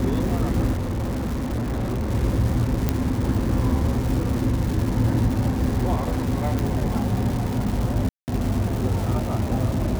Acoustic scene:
subway